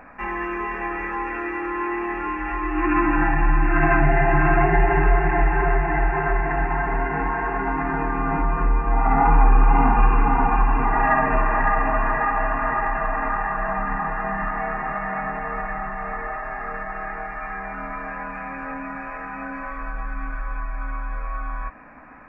This sample is part of the "Space Machine" sample pack. 2 minutes of pure ambient deep space atmosphere. This one is more dark: lower frequencies and quite industrial.